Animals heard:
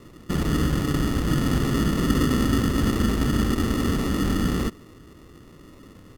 American Goldfinch